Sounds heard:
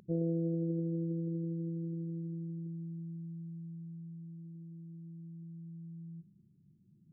bass guitar, guitar, plucked string instrument, musical instrument, music